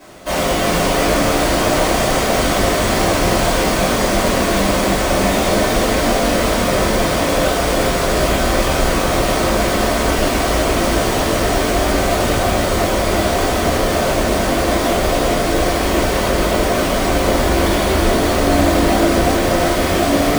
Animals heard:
unidentified bird